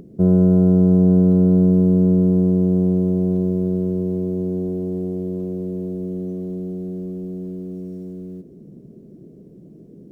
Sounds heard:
piano, keyboard (musical), musical instrument, music